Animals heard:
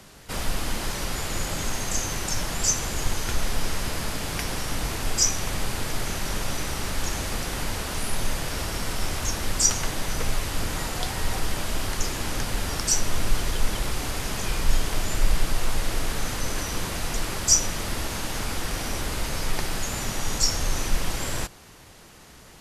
Rufous-capped Warbler